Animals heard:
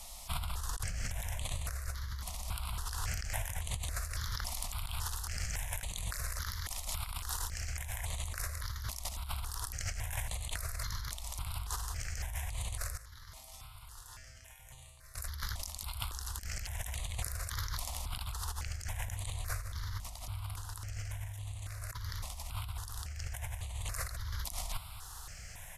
Blue Jay